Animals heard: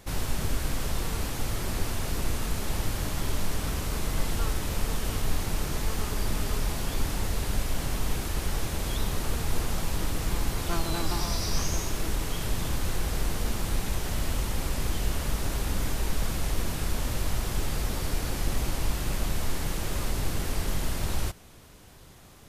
Black-throated Blue Warbler